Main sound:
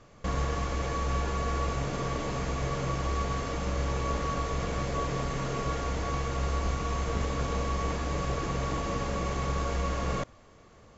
fan